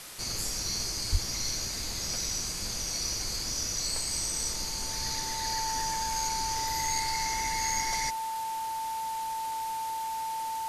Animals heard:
Amazonian Barred-Woodcreeper, Cinnamon-throated Woodcreeper